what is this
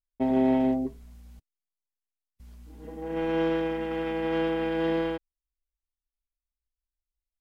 viola multisample 1 CEG 4 octaves no EQ
i am playing on a viola softly on C E and G across 4 octaves without applying EQ recorded with a dynamic microphone in my room with a computer using my hands to play the instrument
bow, strings, viola